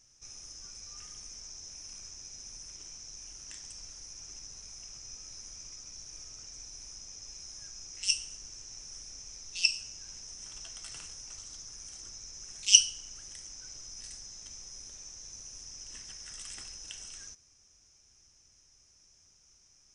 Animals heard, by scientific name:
Dendropsophus minutus